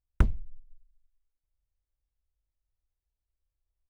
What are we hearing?
KickDrum PlasticTrashBinPlusAboxChirp
This was for a dare, not expected to be useful (see Dare-48 in the forums). The recorded sound here was a plastic trash bin being hit with something (can't remember what). The mixed sound was a generic drum sound I created in Analog Box 2, with low frequencies and a quick down-sweep -- not much more than a thud, really. A lot of editing was done in Cool Edit Pro. Recording was done with Zoom H4n.
kick, bass-drum, drum, kick-drum, drumkit, ElAcHo, Dare-48, percussion, fake, trash-can